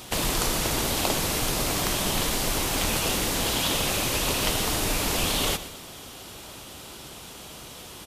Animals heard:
Red-eyed Vireo